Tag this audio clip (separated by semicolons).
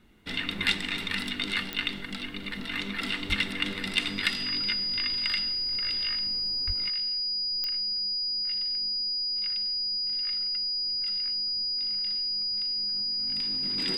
rubber; blades; fan; bullroarer; band; air; turbine; propeller; rotate; rotor